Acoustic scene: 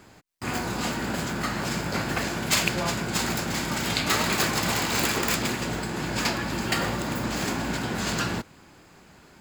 cafe